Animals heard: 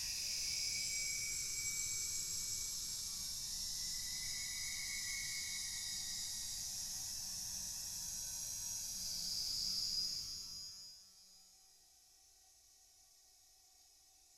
Buff-breasted Wren, Hauxwell's Thrush, Pygmy Antwren